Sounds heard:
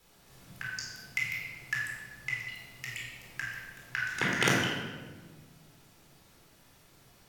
drip, liquid